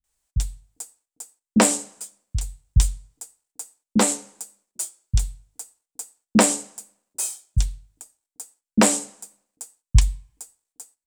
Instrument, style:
drum kit, rock